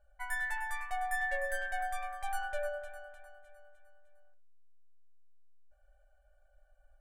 Synah loop 148 bpm, key of D
Made by me, in key of D. Please link to what you used it for in the comments. Thank you ^~^
Caustic-3, lead, synth